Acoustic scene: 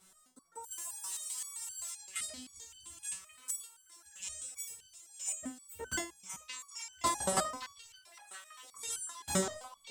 kitchen